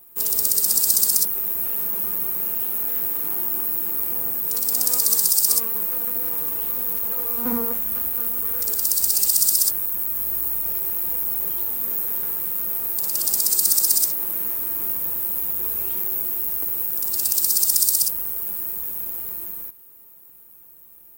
Niitty, kesä, hyönteiset, sirkat / Meadow, field in the summer, insects, crickets, some birds in the bg
Eloisa kesäniitty. Hyönteisiä ja sirkkoja. Vähän lintuja taustalla.
Äänitetty / Rec: DAT | Paikka/Place: Suomi / Finland / Lohja, Jantoniemi
Aika/Date: 08.08.1997